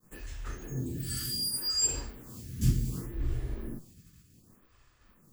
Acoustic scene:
elevator